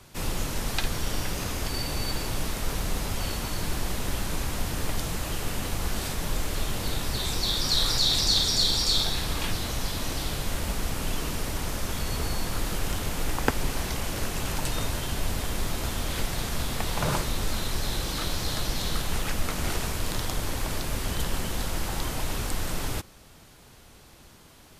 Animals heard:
Black-throated Green Warbler, Ovenbird